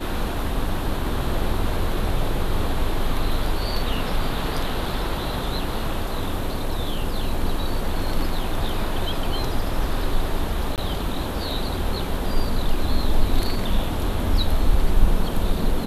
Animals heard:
Eurasian Skylark